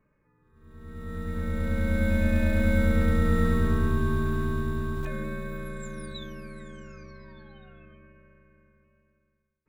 PPG 007 Insane Melody G#1
This sample is part of the "PPG
MULTISAMPLE 007 Insane Melody" sample pack. The sound is a weird melody
with some high frequencies at the end. Slow attack and release. In the
sample pack there are 16 samples evenly spread across 5 octaves (C1
till C6). The note in the sample name (C, E or G#) does not indicate
the pitch of the sound but the key on my keyboard. The sound was
created on the PPG VSTi. After that normalising and fades where applied within Cubase SX.
experimental, multisample, melody, ppg